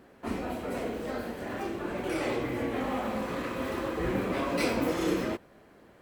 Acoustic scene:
crowded indoor